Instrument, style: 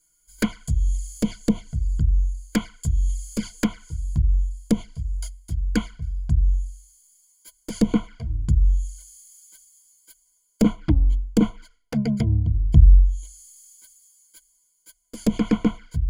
drum kit, rock